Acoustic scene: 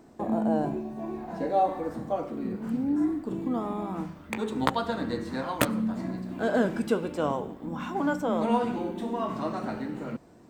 cafe